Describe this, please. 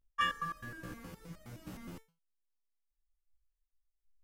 Megabottle - 22 - Audio - Audio 22
Various hits of a stainless steel drinking bottle half filled with water, some clumsier than others.
steel, hit, ring, ting, bottle